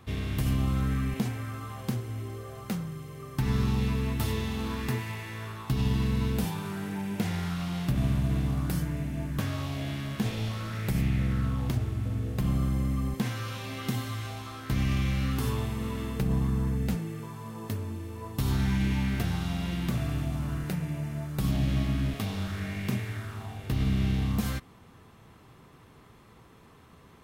Same beat, slow (10BPM) to fast (130BPM)
Made in FL Studio
Drums + Synths